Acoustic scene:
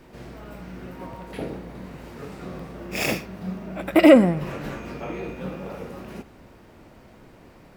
cafe